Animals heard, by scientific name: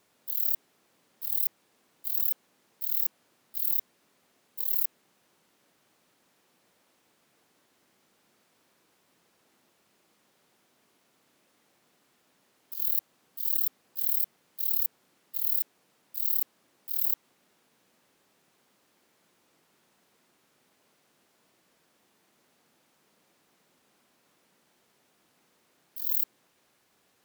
Rhacocleis buchichii